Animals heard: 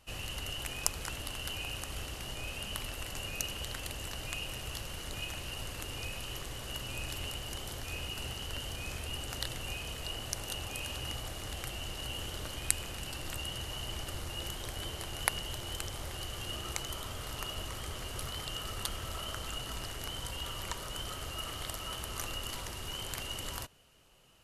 Canada Goose